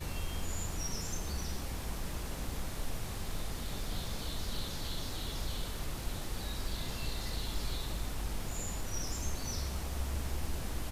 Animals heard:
Brown Creeper, Hermit Thrush, Ovenbird